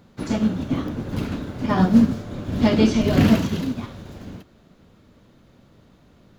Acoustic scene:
bus